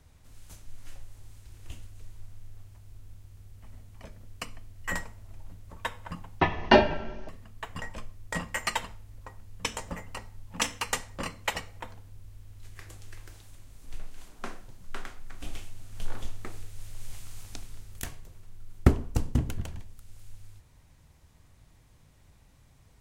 Kitchen Sounds [RAW]
This is the sound of me playing with things in the kitchen metal spoons and kitchen utilities.
drawer, mugs, glass, sounds, cups, bag, metal, spoons, jar, plastic, kitchen